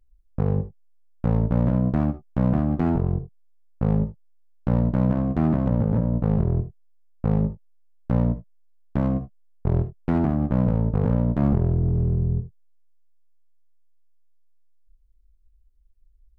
Heavy guitar trash (140 bpm)
Arcade, E-guitar, Guitar, Heavy, Lmms, Lo-Fi, Pitch, Plucked, Rock, Strings, Synthesizer